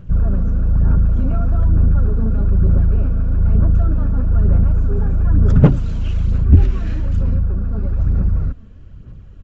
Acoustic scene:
car